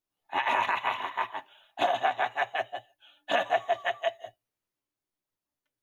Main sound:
throat clearing